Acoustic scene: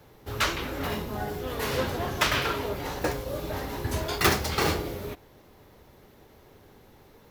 restaurant